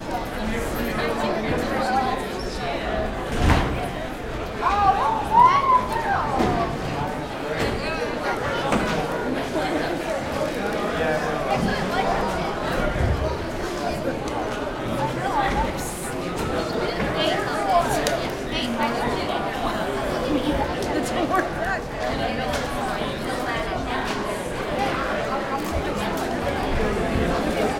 crowd int high school students gym active almost mono
crowd int high school gym active almost mono
crowd, gym, high, int, school, students